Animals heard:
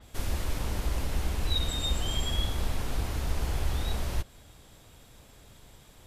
Black-capped Chickadee, Yellow-bellied Flycatcher